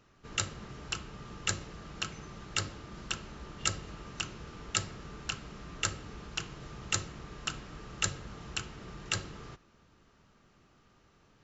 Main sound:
valve